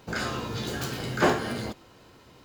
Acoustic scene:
restaurant